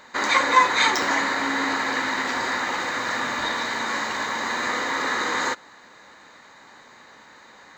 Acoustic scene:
bus